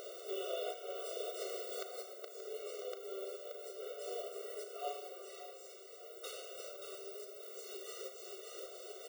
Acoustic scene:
cafe